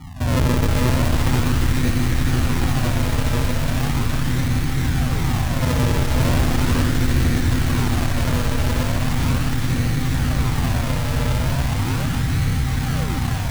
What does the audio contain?
sinusmorph1-90bpm
High an low pads and drones mixed in a nice texture.Ambient texture. 90 bpm 4/4. Duration: 5 bars.
ambient, textures, drone, pad, synth, envirement